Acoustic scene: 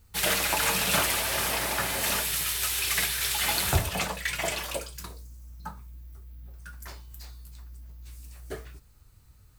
kitchen